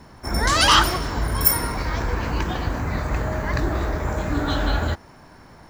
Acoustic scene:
park